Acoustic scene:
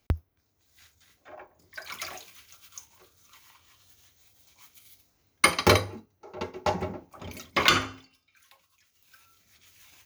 kitchen